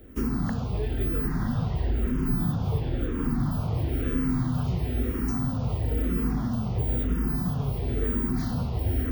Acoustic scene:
bus